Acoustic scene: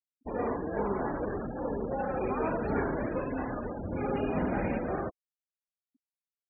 subway station